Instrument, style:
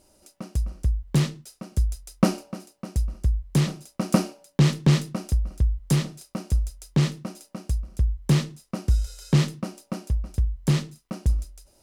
drum kit, latin